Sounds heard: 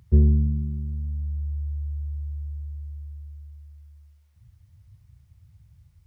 bowed string instrument, musical instrument, music